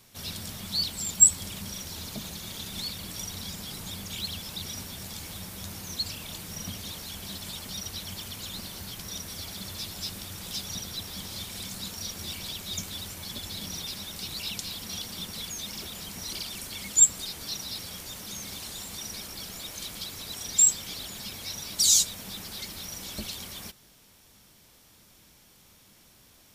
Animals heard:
Superb Starling